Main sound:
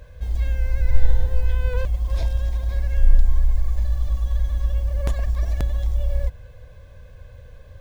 mosquito